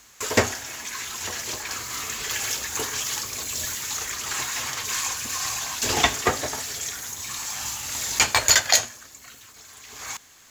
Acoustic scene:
kitchen